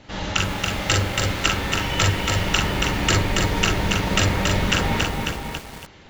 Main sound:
valve